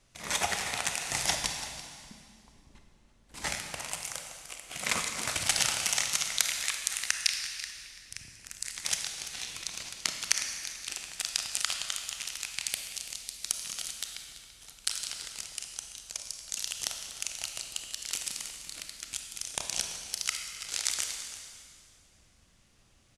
crumpling silver foil
Recording of crumpling a silver foil, already crumpled a few times, therefore a little bit exhausted. Recording done using a Sony PCM-D50